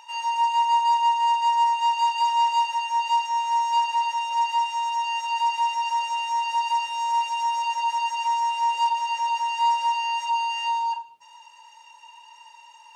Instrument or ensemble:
baroque alto recorder